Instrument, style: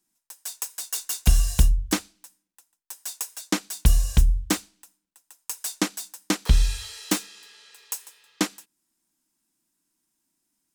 drum kit, hiphop